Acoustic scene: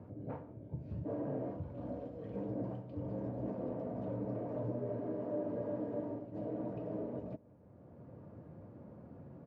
kitchen